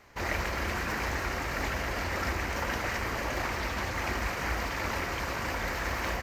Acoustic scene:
park